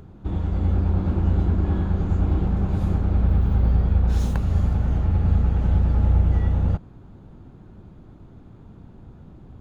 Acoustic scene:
bus